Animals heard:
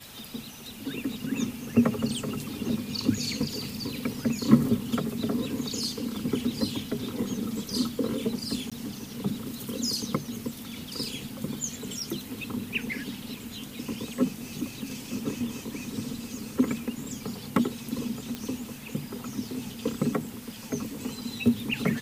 Rüppell's Starling, Speckled Mousebird